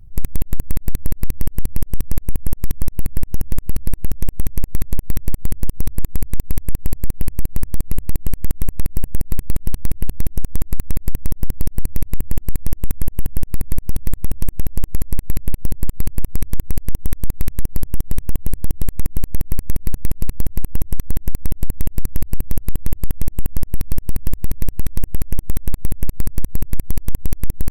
Click Dance 33
So when I launched Audacity within Gentoo Linux, a strange ground loop occurred. However, adjusting the volume settings within alsamixer caused the ground loop to become different per volume settings. The higher the volume, the less noise is produced; the lower the volume, the more noise is produced.
Have fun, y'all!
electronic, freaky, future, lo-fi, sound